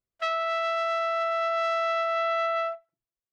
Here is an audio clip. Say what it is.
Part of the Good-sounds dataset of monophonic instrumental sounds.
sample, trumpet